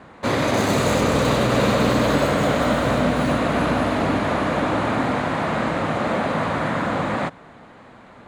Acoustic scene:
street